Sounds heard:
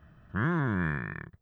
human voice